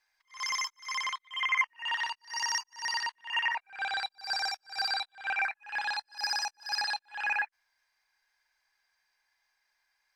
an 8 bit arpeggio made on Image Line's Harmor VST plugin(additive synth). using FL Studio as a host.
lobit, 8bit, arp, chiptunes, synth, arpeggio